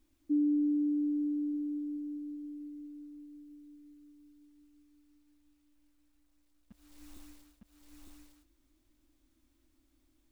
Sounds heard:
piano, keyboard (musical), musical instrument, music